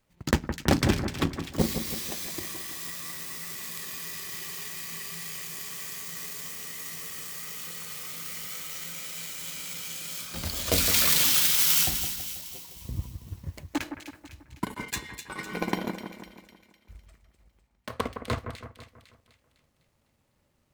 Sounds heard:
cutlery dishes, running water